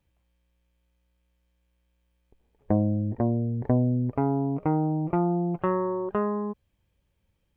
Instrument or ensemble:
electric guitar